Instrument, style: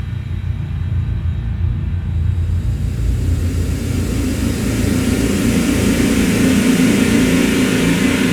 drum kit, rock